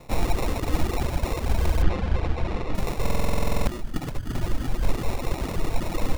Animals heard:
Black-capped Chickadee, Blue-headed Vireo